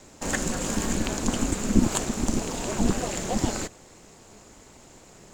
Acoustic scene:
park